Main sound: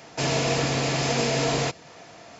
fan